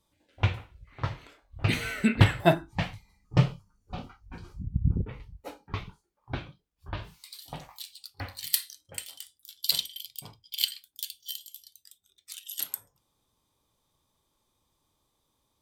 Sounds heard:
footsteps, keychain